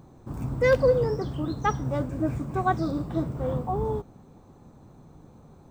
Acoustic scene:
park